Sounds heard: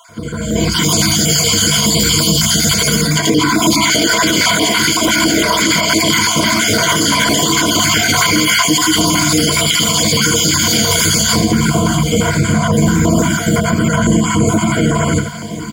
running water, toilet flushing